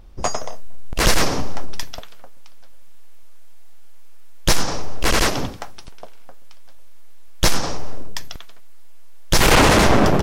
day at the range
This is a homemade sound recording. I used sound effects created by myself and put them together in this recording. It is supposed to represent a shooting range, with the sounds of a .50 cal anti-materiel rifle, an m16 on 3-rounds burst, a Desert Eagle .50 AE, and a 9 mm pistol. features loading sounds as well.